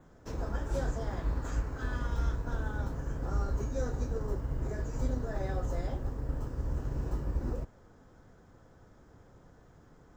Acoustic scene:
bus